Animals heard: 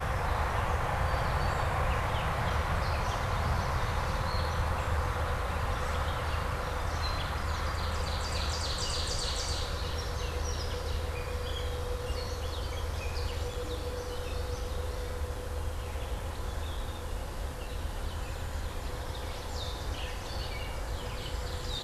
Gray Catbird, Ovenbird